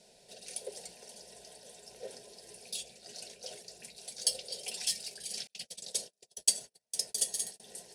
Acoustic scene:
kitchen